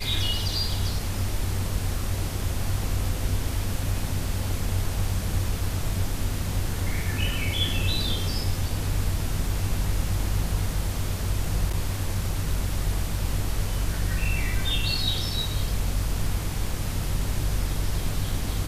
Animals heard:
Ovenbird, Swainson's Thrush